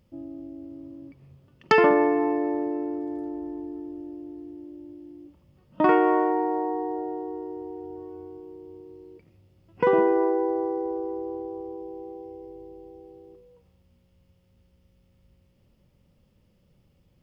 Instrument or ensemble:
electric guitar